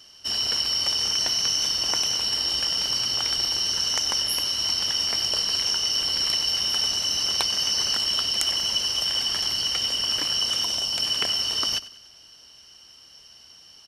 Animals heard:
White-eared Ground-Sparrow